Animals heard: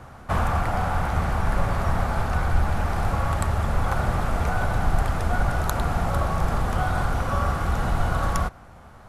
Canada Goose